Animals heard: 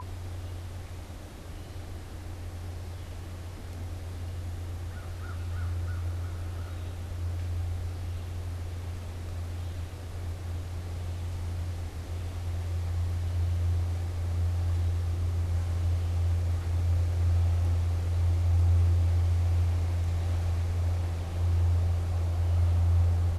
American Crow